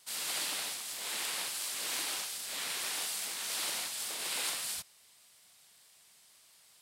Pushing Leaves
This is the sound of leaves being pushed by feet.
Recorded on a Tascam DR-40
Autumn, DR, Foot, Leaf, Leaves, Push